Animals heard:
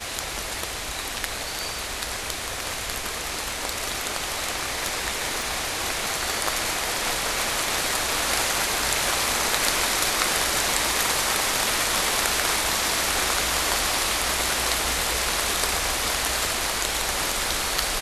Eastern Wood-Pewee